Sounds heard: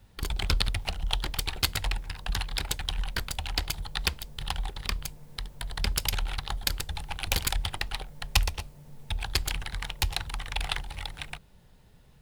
computer keyboard, typing, domestic sounds and home sounds